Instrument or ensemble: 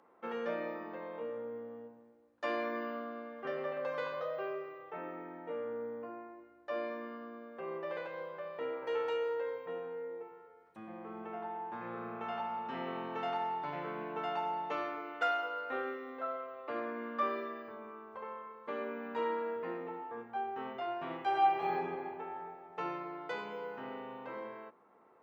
solo piano